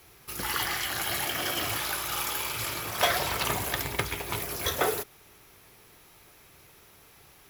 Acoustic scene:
kitchen